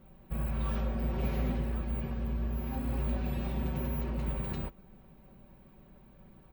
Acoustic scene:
bus